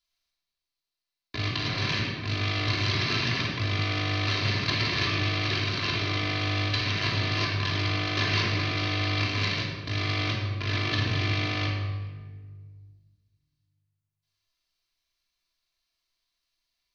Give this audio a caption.
Guitar Hum with Plasma Pedal
Hum of Plugging in an electric guitar with distortion from a plasma pedal - this thing is awesome. more sounds to come.